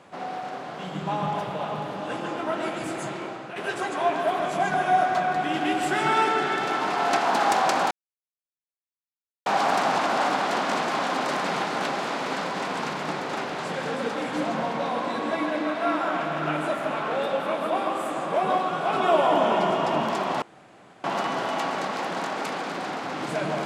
Diamond League Track and Field event. Usain Bolt wins the 200 meter race. Shanghai Stadium
200, applause, audience, Bolt, cheer, cheering, cheers, clapping, compete, competition, crowd, fast, field-recording, gold-medal, meter, Olympics, race, racing, run, running, Shanghai, speed, sport, sports, sprint, stadium, track, track-and-field, Usain, win